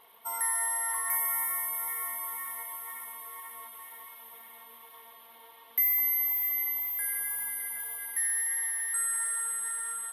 dead Verstorben
cinematic, synthesiser, planet, atmosphere, Melody, jupiter, technique, drone, sadness, reverb, venus, mars, voice, saturn, synth, space, sound-design, Background, mekur, processed, sci-fi, choir, ambience, Soundscapes, soundscape, thunder, UranusAtmospheres